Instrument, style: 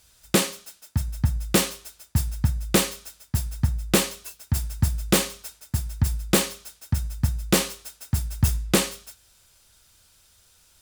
drum kit, rock